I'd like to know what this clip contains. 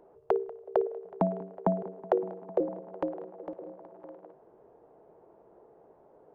bleeps and bloops made with reaktor and ableton live, many variatons, to be used in motion pictures or deep experimental music.